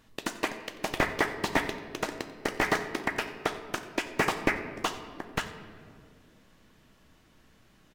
Unsure clapping sound for after a really bad performance.
Recorded using Garageband with a Blue Yeti Microphone.